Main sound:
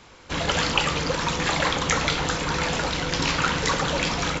pump